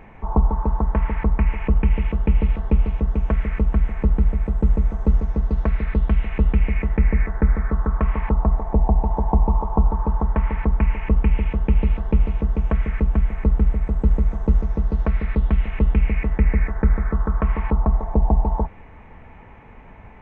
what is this
102 space gasps
This is a break I made to layer over my breaks at 102bpm. It was created in free tracker Jeskola Buzz using VST instrument, Alchemy, Multiloop2-Move Knob 1. This is NOT a looped sample from the instrument, I created it using the tracker, then applied an Ohm Boys Delay effect. Sounds great over the breaks at 102. Enjoy :)
102, 102-bpm, 102bpm, alchemy, alien, atmosphere, atmospheric, bass, frequency, gasps, infoatstezzerdotcom, knob1, line, noise, padding, sequence, space, vocal